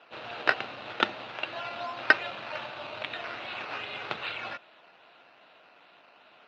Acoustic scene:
restaurant